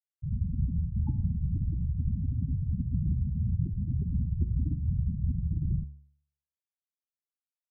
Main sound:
jackhammer